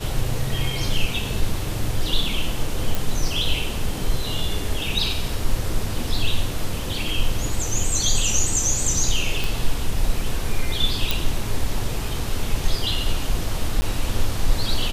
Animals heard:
Black-and-white Warbler, Red-eyed Vireo, Wood Thrush